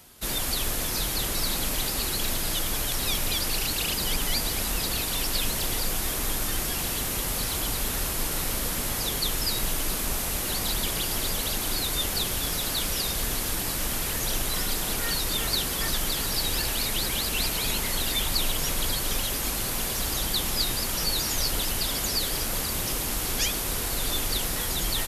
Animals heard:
Common Waxbill, Erckel's Francolin, Hawaii Amakihi, Red-billed Leiothrix, Yellow-fronted Canary